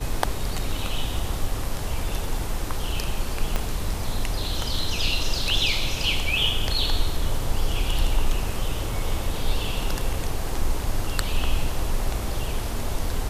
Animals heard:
Ovenbird, Red-eyed Vireo, Scarlet Tanager